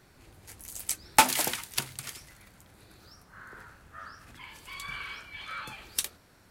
Stacking Wood - light wood.